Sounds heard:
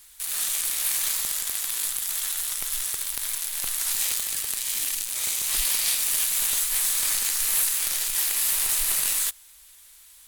frying (food), domestic sounds and home sounds